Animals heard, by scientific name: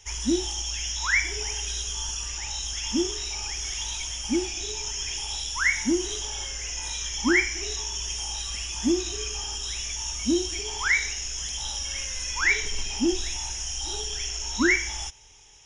Leptodactylus fuscus, Leptodactylus labyrinthicus